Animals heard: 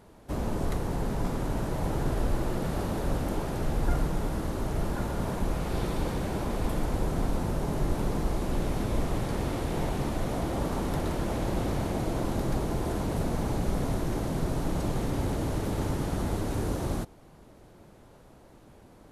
Canada Goose